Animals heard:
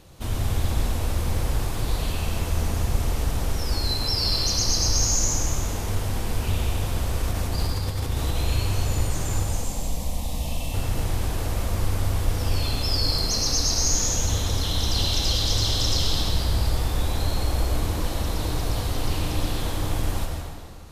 Black-throated Blue Warbler, Blackburnian Warbler, Eastern Wood pewee, Ovenbird, Red-eyed Vireo